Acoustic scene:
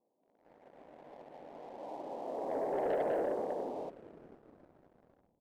street